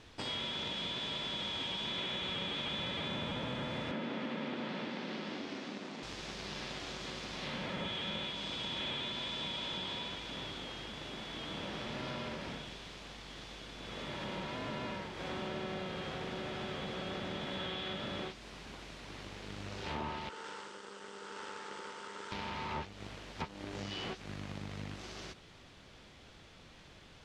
Rotating the tuning wheel of Panasonic RQ-A220 player/recorder/radio on August 18, 2015. AM mode.